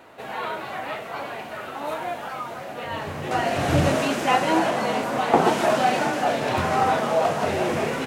I recorded the sound of making coffee. I textured with the sound of a beach and the voice of people.
Tascam DR-05X
SFX conversion Edited: Adobe + FXs + Textured + Mastered
Music